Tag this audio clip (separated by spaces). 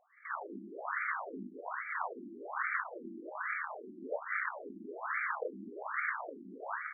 190 bpm groove guitar hardcore heavy loops metal rock rythem rythum thrash